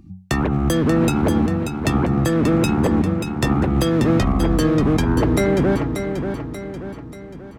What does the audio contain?
Wicked Guitar
A Good Bass Guitar Sound,With an Abstract sound.